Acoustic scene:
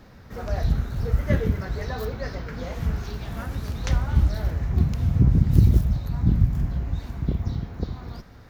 park